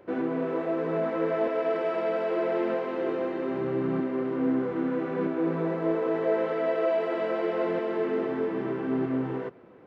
Soft Synth Pad Chord Progression 95 bpm
sequence, flutes, gentle, strings, loop, wind, phase, bass, synth, pad, trance, melody, techno, chords, progression